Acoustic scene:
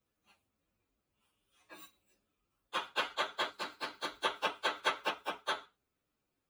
kitchen